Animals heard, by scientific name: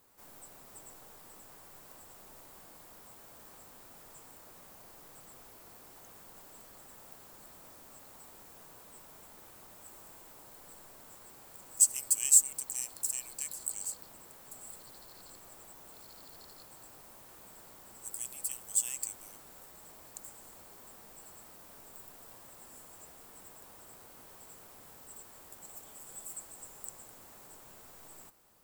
Ctenodecticus ramburi